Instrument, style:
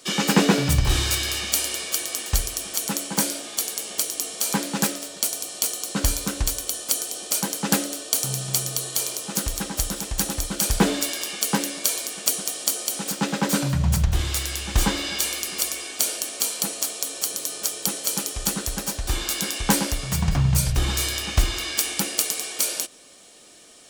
drum kit, jazz